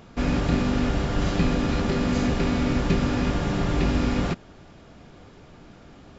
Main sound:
slide rail